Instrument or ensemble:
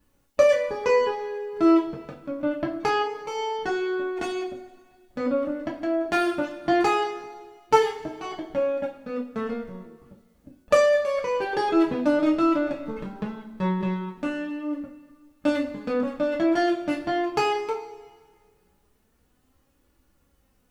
acoustic guitar